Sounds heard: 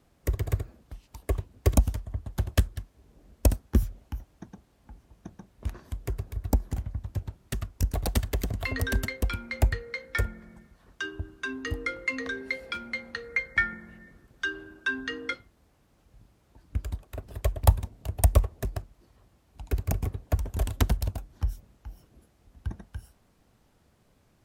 keyboard typing, phone ringing